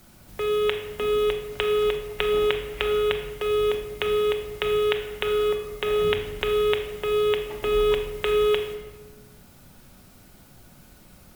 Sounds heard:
telephone, alarm